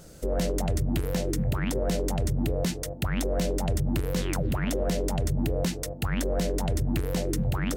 DnBbassline160bpm3+beat
Dark, acidic drum & bass bassline variations with beats at 160BPM
dnb, 160bpm, beat, bassline